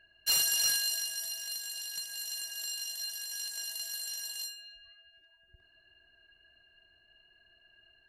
Schoolbell of the primary school "La Poterie", Rennes (France)